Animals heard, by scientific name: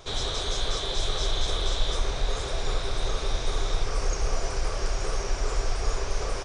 Boana faber